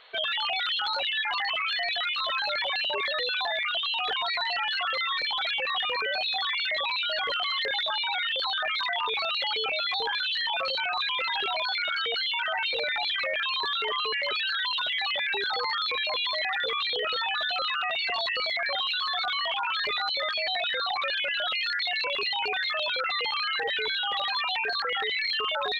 testing new generator. this one seems to imitate robot talk sfx.